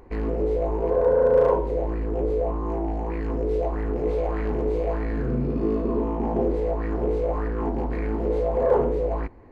This sample pack contains five 1 minute passes of a didgeridoo playing the note A, in some cases looped. The left channel is the close mic, an Audio Technica ATM4050 and the right channel is the ambient mic, a Josephson C617. These channels may be run through an M/S converter for a central image with wide ambience. Preamp in both cases was NPNG and the instrument was recorded directly to Pro Tools through Frontier Design Group converters.